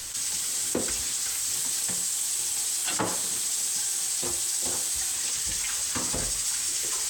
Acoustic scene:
kitchen